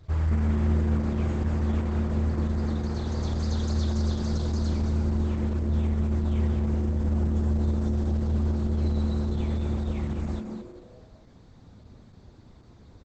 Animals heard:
Black-capped Chickadee, Northern Cardinal, Ovenbird